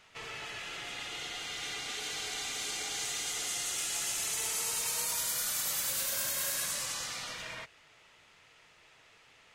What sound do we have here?
Sweep (Flanging and Phasing) Centre to wide Pan
White noise sweep, put through a flanger and phaser. It starts at the centre of the stereo field, then pans out wide.